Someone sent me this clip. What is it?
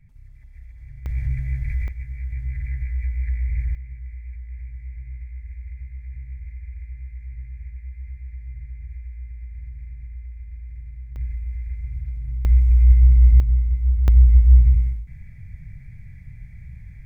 Recording of cell-phone feedback overlayed with bass noise, and a stretched kick drum. Delay. Reverb and Noise Reduction. Fade in, fade out.
airy, background, bass, bassy, cinematic, effect, fade, fade-in, fade-out, pad